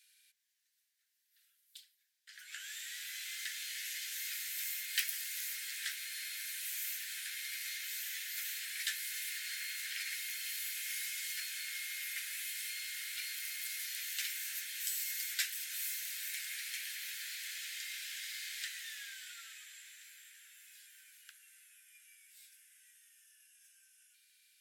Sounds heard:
vacuum cleaner